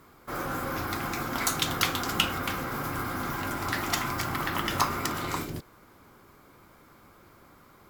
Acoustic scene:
restroom